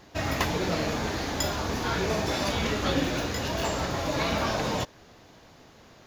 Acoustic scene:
crowded indoor